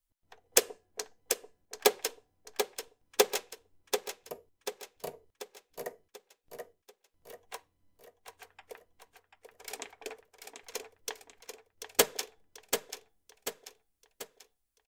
Tape Deck Buttons and Switches
Soft and hard button presses and switch flicks.
Recorded from a Sony CFD-9 Radio/Cassette Player.
button, click, press, switch, tapedeck